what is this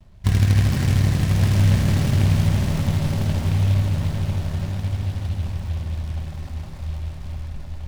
Chevrolet Caprice (motor at different speeds & driving away)
Chevrolet Caprice from a few meters away, then changed levels, went closer. Engine accellerates, then accellerates again and drives away.
Recorded for a teaser of a music video for a simple overlay.
Comment me the links when you use this, I'm excited to know!
I used this sound in those two commissioned clips:
auto, caprice, car, chevrolet, drive, driving, engine, motor, muscle, pipe, revving, roar, straight, v8